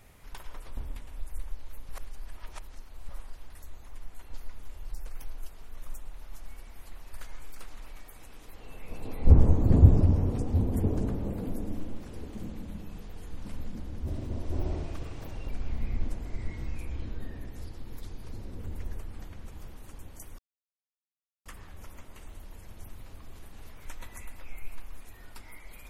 Thunder Roll.
singing, Thunder